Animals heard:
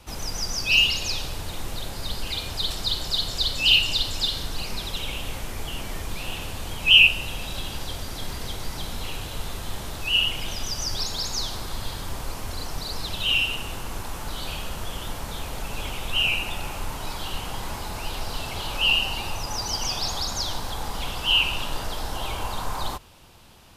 Chestnut-sided Warbler, Mourning Warbler, Ovenbird, Red-eyed Vireo, Scarlet Tanager, Veery